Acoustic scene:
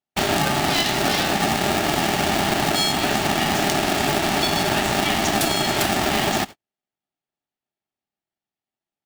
subway station